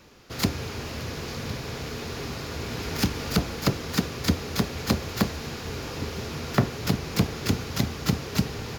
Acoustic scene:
kitchen